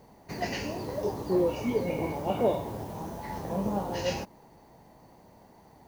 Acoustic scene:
park